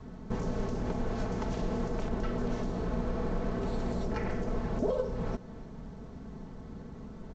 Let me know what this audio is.
I recorded my Toy Fox Terrier with a Zoom H2. The dog was very active and excited about eating, running around, sniffing and making other interesting dog sounds